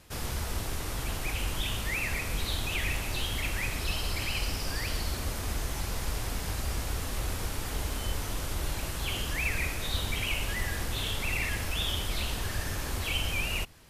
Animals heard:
Black-headed Grosbeak, Orange-crowned Warbler